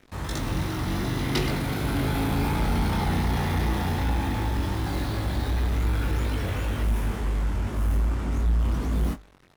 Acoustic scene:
residential area